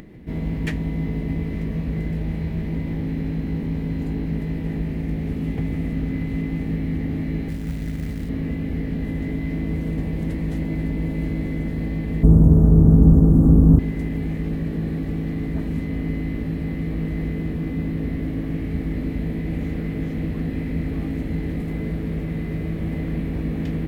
Boeing 767 take-off from Heathrow Airport (internal - business class)
Sound recorded of a Delta Airlines Boeing 767 taxiing and taking off from Heathrow Airport. Internally - recorded from a seat in business class (oo posh!)
767, aircraft, airplane, boeing, flight, internal, jet, plane, take-off